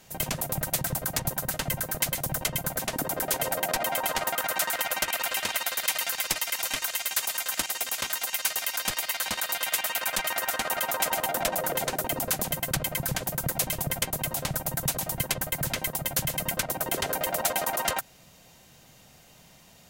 insect city
Good background sound for insect video. I made it in fruity loops
background, creeping, insects, song